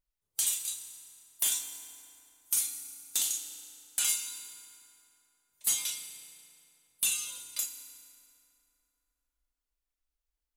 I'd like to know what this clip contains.
The sound of swords clashing
Action, Air, Battle, Sword, Weapon